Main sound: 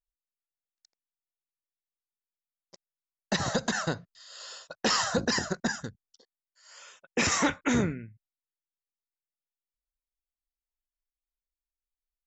cough